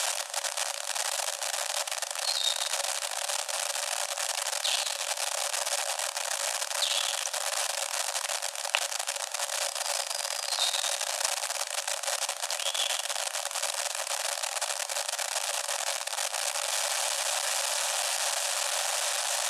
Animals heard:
Black-throated Green Warbler, Blue-headed Vireo